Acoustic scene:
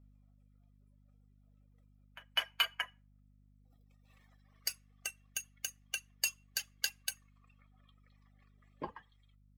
kitchen